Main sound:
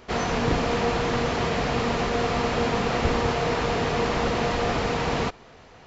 fan